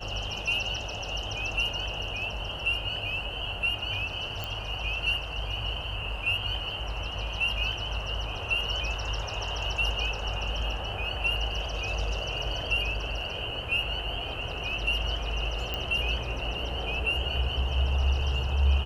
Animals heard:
Swamp Sparrow